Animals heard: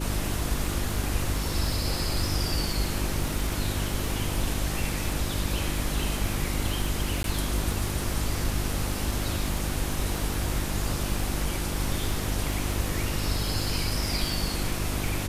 Black-headed Grosbeak, Orange-crowned Warbler